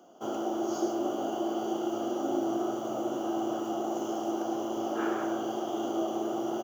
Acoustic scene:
bus